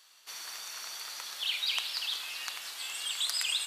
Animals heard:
Black-and-white Warbler, Dark-eyed Junco, Ovenbird, Red-breasted Nuthatch, Red-eyed Vireo